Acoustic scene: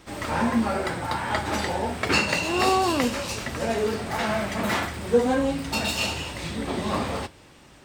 restaurant